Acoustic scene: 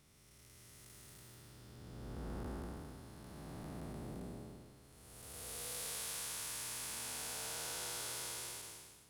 kitchen